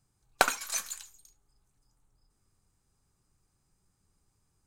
Bottle Smash FF219
1 quick, low pitch bottle break, tingle, hammer, liquid
bottle-crash, bottle-break